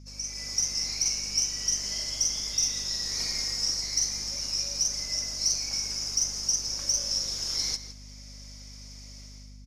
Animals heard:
Black-faced Antthrush, Dusky-capped Greenlet, Dusky-throated Antshrike, Hauxwell's Thrush, Plumbeous Pigeon